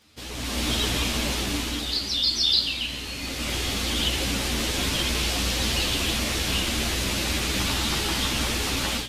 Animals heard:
Eastern Wood pewee, Hermit Thrush, Red-eyed Vireo